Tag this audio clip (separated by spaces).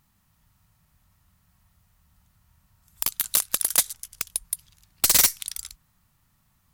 closed handcuff